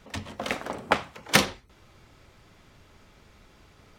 Door-Wooden-Heavy-Open-02
Here we have the sound of a heavy front door being opened.